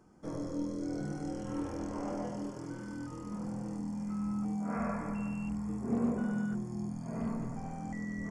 angry machine looking for you
Its dragging its gimp leg around the facility. Wires hang as it scrapes down the hall. You need a weapon, you need a way out. The facility is all under lock down. Who made this machine and why is it full of rage.
computer, robots, space